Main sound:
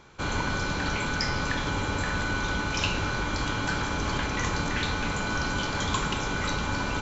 pump